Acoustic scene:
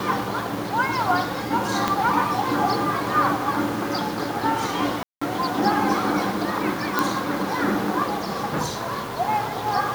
residential area